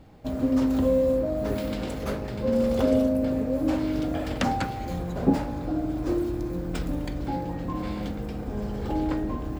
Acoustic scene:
restaurant